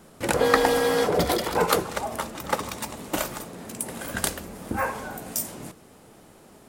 Recorded with Tascam DR-44WL on 19 Nov 2019 Berlin
Supermarket checkout cash register till receipt printout and change